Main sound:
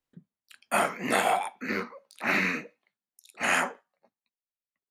throat clearing